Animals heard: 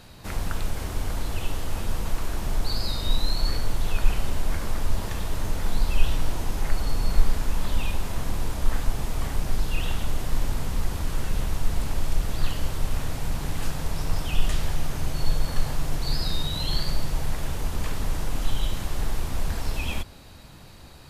Black-throated Green Warbler, Eastern Wood pewee, Red-eyed Vireo